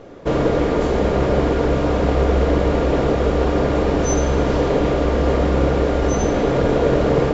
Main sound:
fan